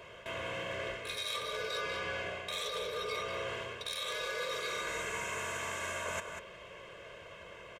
Our school is building a swimming and sports complex. Here are our recordings from the building site.
BuildingSite, Switzerland, TCR